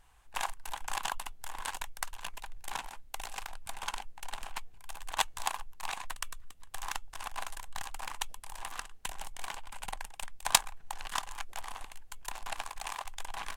Rubik's Cube 3x3. Recorded with Behringer C4 and Focusrite Scarlett 2i2.